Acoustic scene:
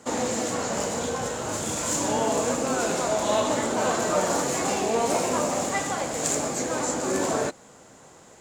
crowded indoor